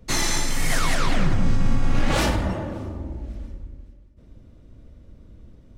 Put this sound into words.
Morph transforms sound effect 3
game, impact, hit, dark, woosh, destruction, transformer, morph, atmosphere, transition, cinematic, abstract, moves, horror, Sci-fi, background, scary, stinger, rise, futuristic, noise, drone, opening, metal, transformation, glitch, metalic